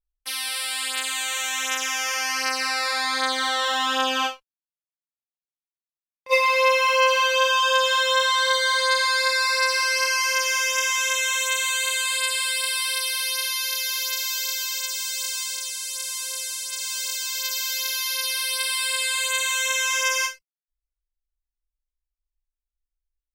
EVOLUTION EVS-1 PATCH 039
Preset sound from the Evolution EVS-1 synthesizer, a peculiar and rather unique instrument which employed both FM and subtractive synthesis. This harsh sweeping sound is a multisample at different octaves.